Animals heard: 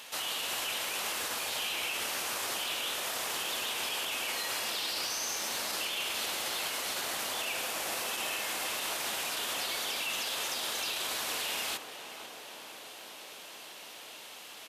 Black-throated Blue Warbler, Ovenbird, Red-eyed Vireo, Wood Thrush